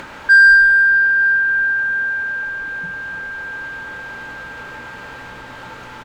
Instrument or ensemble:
tubular glockenspiel